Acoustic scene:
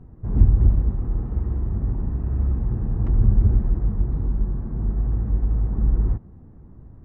car